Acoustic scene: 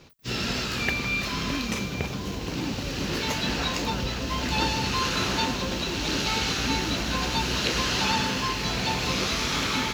park